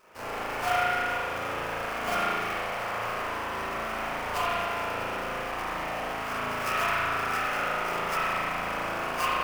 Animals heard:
American Crow, Canada Goose, Red-winged Blackbird